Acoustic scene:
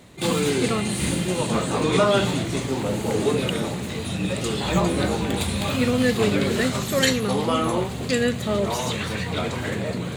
crowded indoor